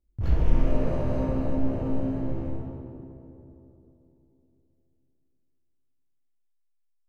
Angry Boat 5
My take on the epic and ominous orchestral "BRRRRRRRRRM" sound often found in movie trailers, such as Inception, Shutter Island and Prometheus. I've nicknamed it the 'Angry Boat'.
This is Angry Boat sound 5, which has a distant, metallic reverb quality. Like a horn echoing through a submarine.
Made with Mixcraft.